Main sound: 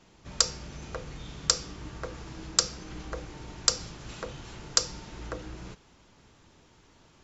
valve